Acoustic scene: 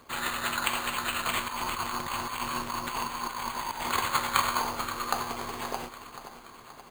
restroom